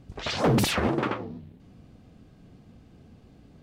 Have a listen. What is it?
Pitch-warped delay with brief squelchy slide.Taken from a live processing of a drum solo using the Boss DM-300 analog Delay Machine.